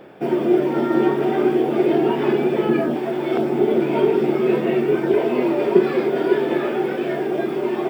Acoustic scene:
park